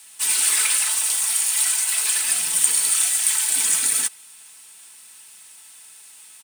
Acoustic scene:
kitchen